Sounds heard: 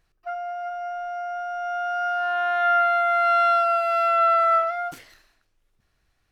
wind instrument and woodwind instrument, musical instrument, music